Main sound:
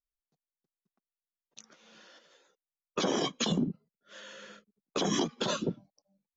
cough